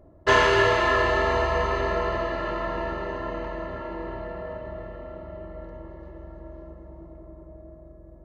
Creative Sounddesigns and Soundscapes made of my own Samples.
Sounds were manipulated and combined in very different ways.
Enjoy :)
Atmospheric, Bending, Cinematic, Crescendo, Cymbal, Dimension, Folding-Space, Sci-Fi, Sound-Effect, Soundscape, Space, Spooky, Strange